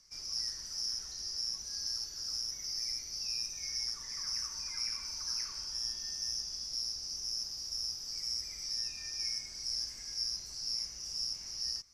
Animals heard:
Gray Antbird, Hauxwell's Thrush, Thrush-like Wren, unidentified bird